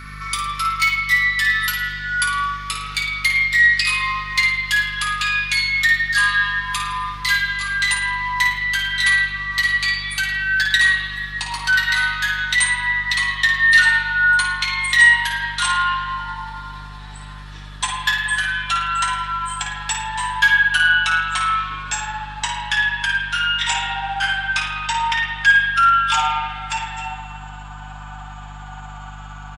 A fairly old plastic Santa head music box that plays jingle bells as his head spins around. This is the long controlled version recorded in the laundry room with the DS-40.